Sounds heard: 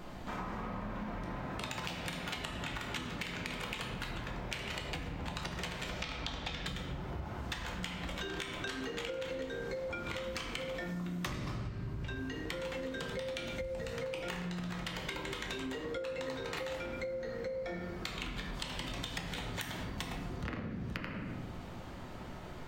keyboard typing, phone ringing, window open close